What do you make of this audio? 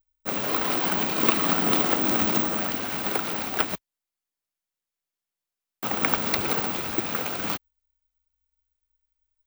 ice seekonk river
Ice floe breaking as it hits the shore of the Seekonk River in Providence, Rhode Island, USA. This recording contains three takes, from different positions. Recorded with a Sony PCM-D50. 120-degree mic pattern (wide stereo image). Some editing and compression/limiting has been applied.